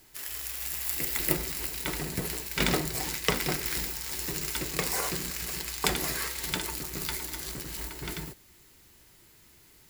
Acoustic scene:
kitchen